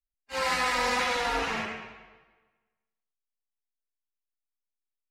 First ever jumpscare sound. Made in TwistedWave.